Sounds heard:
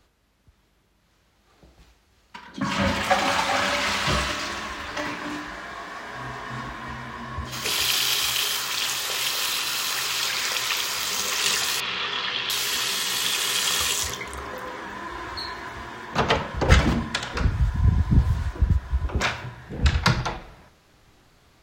door open close, running water, toilet flushing